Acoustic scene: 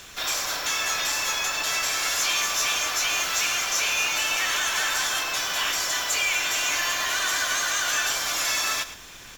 bus